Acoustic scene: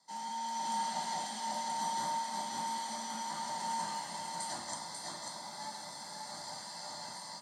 subway